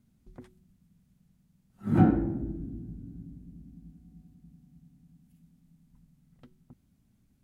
piano sfx 2
Small glissando down on the piano's strings.